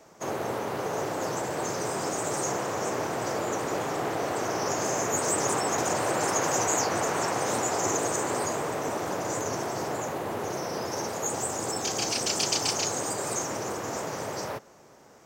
20180221 windy.forest
Pine forest ambiance, with wind on trees, bird tweets (Warbler, Serin) and some insects. Sennheiser MKH 60 + MKH 30 into Shure FP24 preamp, Tascam DR-60D MkII recorder. Decoded to mid-side stereo with free Voxengo VST plugin
ambiance, field-recording, south-spain